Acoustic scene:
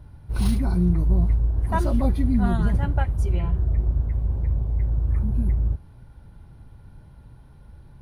car